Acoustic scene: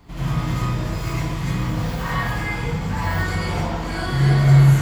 cafe